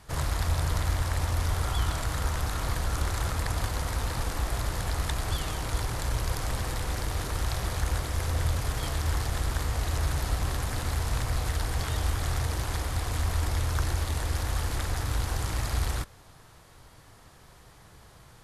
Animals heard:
Yellow-bellied Sapsucker